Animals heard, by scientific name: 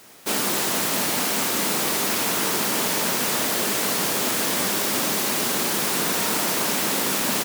Chorthippus biguttulus